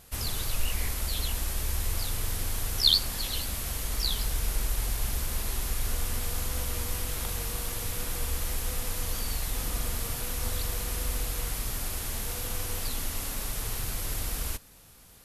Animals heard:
Eurasian Skylark, Hawaii Amakihi